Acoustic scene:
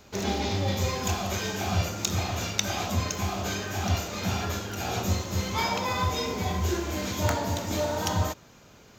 restaurant